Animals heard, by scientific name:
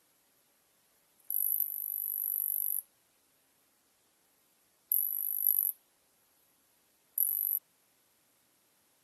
Cyphoderris monstrosa